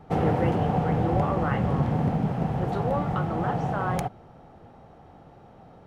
Beijing Subway (China)
Field-recording of the sound inside the subway of Beijing (August, 2018).
recording, field-recording, metro